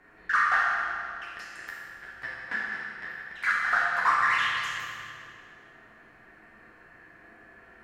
NKLD Harvestman
Created and formatted for use in the Make Noise Morphagene by Noah Kalos and Lewis Dahm.
Dual mono textures, tones and noise birthed by The Harvestman Eurorack modules, with Doepfer Spring Reverb.
eurorack, mgreel, reverb, texture, the-harvestman